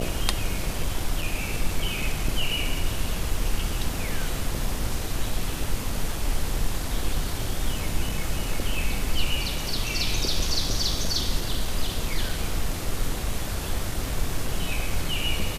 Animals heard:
American Robin, Ovenbird, Veery